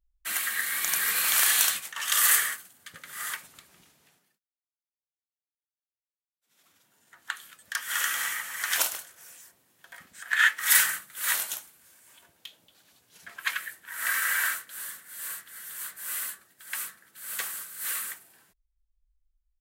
Blinds of windows are being drawn open and shut.